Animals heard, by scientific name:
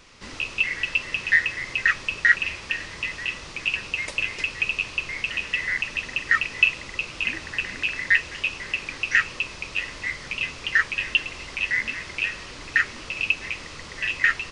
Boana bischoffi, Leptodactylus latrans, Sphaenorhynchus surdus